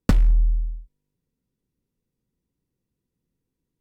9 sia analog modular kick
Analog Modular Kick drums, created on a eurorack with a jomox modbase 09 running into a slightly overdriven make noise mmg filter, layered with percussion noises from a noise engineering basimilus iteritas, which were then both sent to a warm audio wa76 compressser which is a 1176 clone, most of these sounds utilized the "all in" ratio technique these compressors were known for.
enjoy, credit where possible.